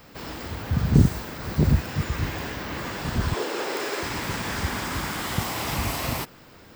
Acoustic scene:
street